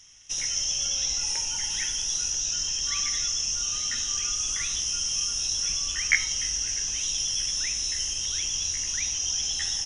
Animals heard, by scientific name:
Leptodactylus fuscus, Physalaemus albonotatus, Pithecopus azureus